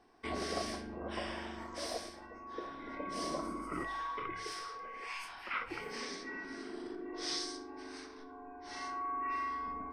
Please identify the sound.
Testing layering. I hope I did a decent job. All parts were made with my voice, a bell, a plush (great puff filter), and a bottle of Coca-Cola life. All parts recorded with a CA desktop microphone. Some parts reversed. Some parts chopped up, some parts have wet or dry reverb. Some parts slowed down. Some parts were pitched up. (the breathing, but idk why, to make it sound like a woman? probably. but it sounds more like a male/kid/teen.) I raised the Hz a bit on the mic, so it sounds (slightly) better/worse.
EDIT: I saw a comment that made me laugh... it said it sounded more erotic than scary! Hahaha! Yeah that's true to be honest... The breathing sounds like a woman doing... uh... you know what. Yeah, sometimes my sounds do sound erotic... Hmmm...